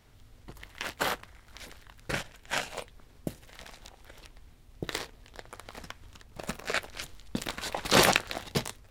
Recorded on the Foley stage at the Chapman University film school for my Audio Techniques class. I am doing a Foley walk on tile covered with gritty dirt, as well as a small amount of clothing rustle.
This syncs with the scene in the beginning of Indiana Jones (Raiders of The Lost Ark) where Indy is walking towards the golden sculpture, across dirty tile and then up steps and onto what we assumed to be a cleaner surface.
This is the third (and best) take, as I pretty much nailed the timing.
crunchy, dirt, dirty, foley, footstep, footsteps, grit, human, rustle, tile, walk